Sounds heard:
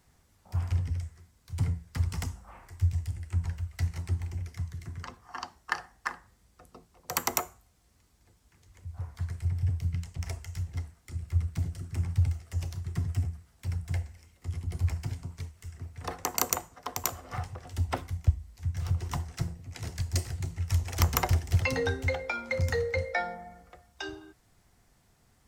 keyboard typing, phone ringing